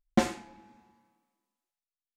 KBSD2 E22 VELOCITY4
This sample pack contains 63 stereo samples of a Ludwig Accent Combo 14x6 snare drum played by drummer Kent Breckner and recorded with a choice of seven different microphones in nine velocity layers plus a subtle spacious reverb to add depth. The microphones used were a a Josephson e22s, a Josephson C42, an Electrovoice ND868, an Audix D6, a Beyer Dynamic M69, an Audio Technica ATM-250 and an Audio Technica Pro37R. Placement of mic varied according to sensitivity and polar pattern. Preamps used were NPNG and Millennia Media and all sources were recorded directly to Pro Tools through Frontier Design Group and Digidesign converters. Final editing and processing was carried out in Cool Edit Pro. This sample pack is intended for use with software such as Drumagog or Sound Replacer.
14x6, audix, beyer, breckner, combo, drum, dynamic, electrovoice, josephson, kent, layer, layers, ludwig, mic, microphone, microphones, mics, multi, reverb, sample, samples, snare, stereo, technica, velocity